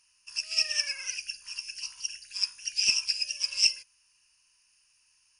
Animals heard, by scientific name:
Dendropsophus minutus, Dendropsophus nanus, Leptodactylus podicipinus, Physalaemus albonotatus, Scinax fuscovarius